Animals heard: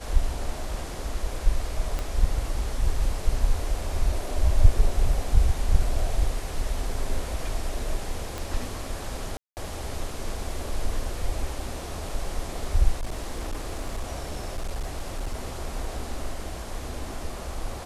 Red-winged Blackbird